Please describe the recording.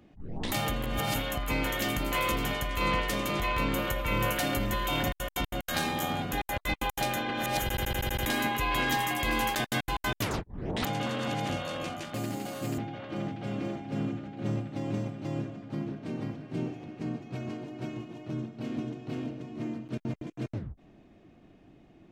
OHC 498 - Glitched Guitars
Glitch Guitar Beat
dBlue, Glitch, Guitar